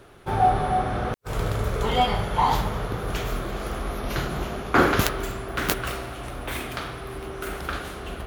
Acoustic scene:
elevator